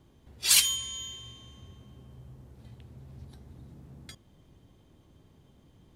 Sword Slice 15
Fifteenth recording of sword in large enclosed space slicing through body or against another metal weapon.
movie, slice, sword, foley, slash, sword-slash